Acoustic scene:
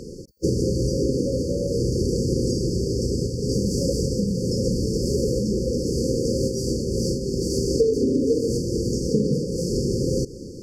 restaurant